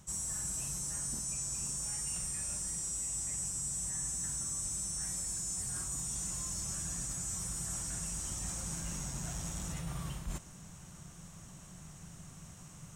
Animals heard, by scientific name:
Neotibicen canicularis